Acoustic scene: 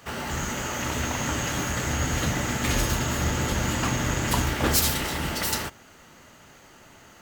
kitchen